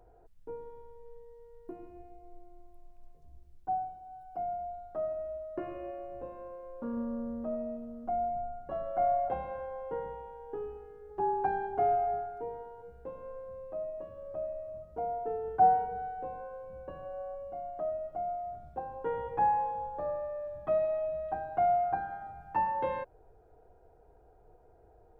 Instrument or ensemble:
solo piano